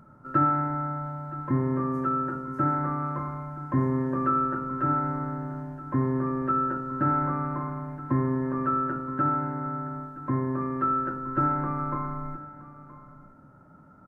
background music
mixture, music, piano